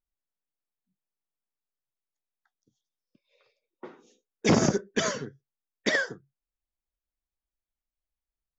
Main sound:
cough